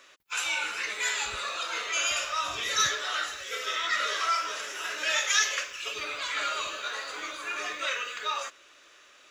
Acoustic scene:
crowded indoor